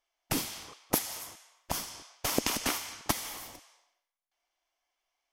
Indy Blow Darts Cue 3
Blow darts being fired at a running man.
blow, dart, film, movie, radio, sfx, sound-effect, tv